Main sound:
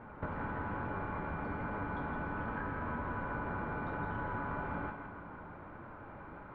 pump